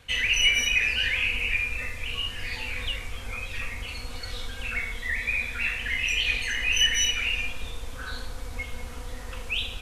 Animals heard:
Iiwi, Red-billed Leiothrix